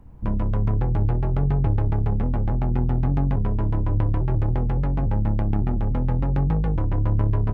Uneffected sequence (BPM around 106?) of two VCOs through moog filter. Sounds like an old sci fi or old 60s/70s technology documentary intro.